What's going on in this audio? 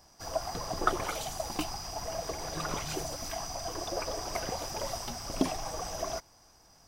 canoe in flooded forest
Sitting in an indio-canoe riding through the flooded rainforest and listening to the sounds of nature. Sony-datrecorder.